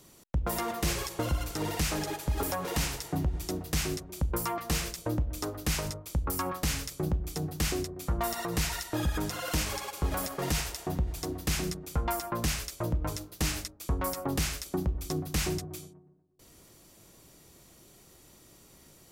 Distro Loop
electronic, comppression, synths, fx, reverb, club, drums, clip, beat, flanger, trance, eq, limters, fruity-loops, sample, loop, dubstep, 2013, practise, mastering, house, bass, free, delay